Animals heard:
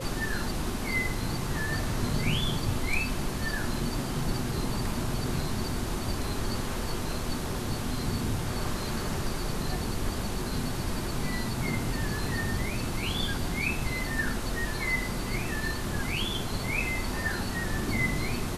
Yellow-backed Oriole